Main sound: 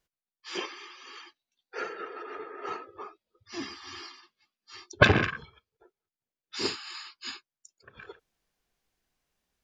sigh